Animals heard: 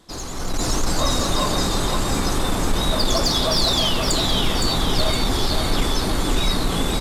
Rufous-collared Sparrow